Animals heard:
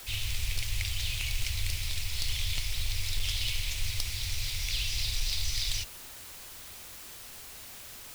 Ovenbird, Red-eyed Vireo